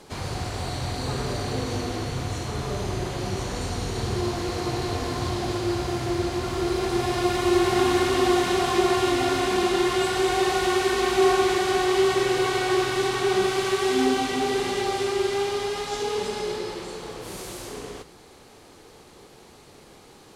railway station 2
Krakow railway station ambience
rail, railway, railway-station